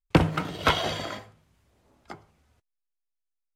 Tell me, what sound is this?
Platos en la mesa
They were putting the dishes on the table and I thought the sound was particular so I recorded it.